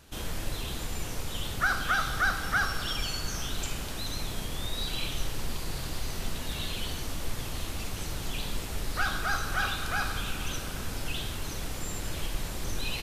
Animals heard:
American Crow, Black-throated Green Warbler, Cedar Waxwing, Eastern Wood pewee, Red-eyed Vireo